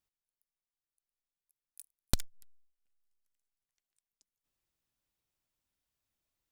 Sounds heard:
crack